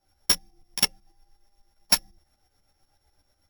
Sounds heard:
mechanisms